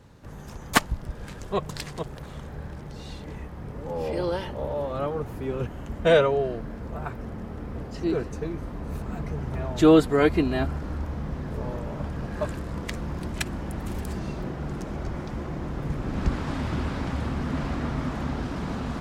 pig head slides wet
field-recording, head, pig, road, skimming, wet